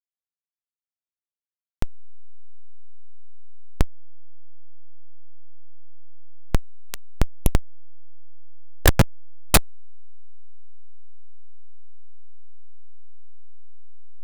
pouring whisky to two glasses recorded by a smartphone.
glass, liqud, pouring, whisky